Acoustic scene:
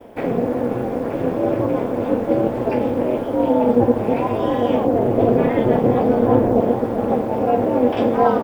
park